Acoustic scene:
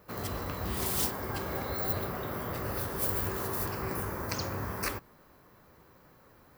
park